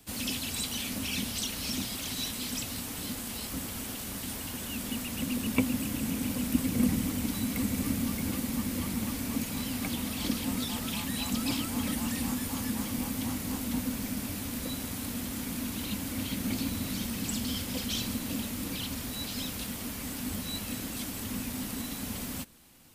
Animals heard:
Pygmy Batis